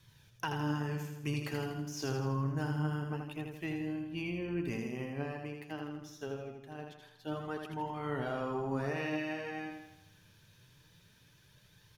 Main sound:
sigh